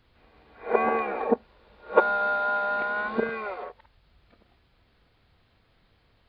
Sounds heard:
camera, mechanisms